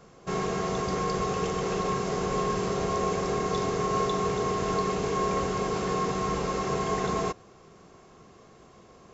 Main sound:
pump